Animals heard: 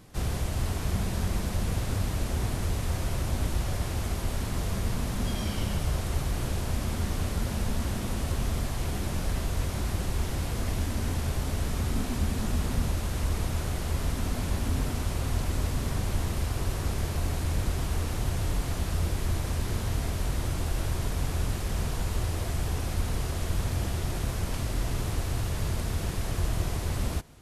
Blue Jay